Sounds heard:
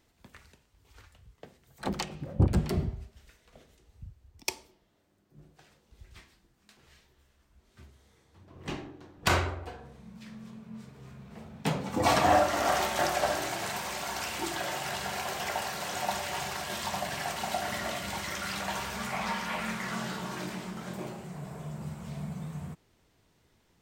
door open close, footsteps, light switch, toilet flushing